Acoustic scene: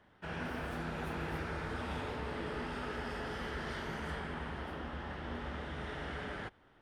street